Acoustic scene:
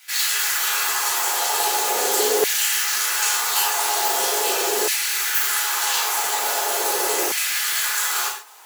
restroom